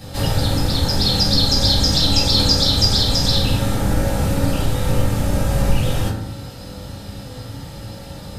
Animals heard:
Ovenbird, Red-eyed Vireo